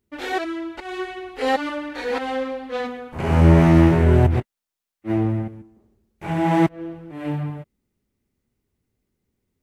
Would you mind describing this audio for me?
These are string samples used in the ccMixter track, Corrina (Film Noir Mix)